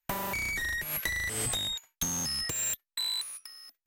FuzzGroove 125bpm03 LoopCache AbstractPercussion
Abstract Percussion Loop made from field recorded found sounds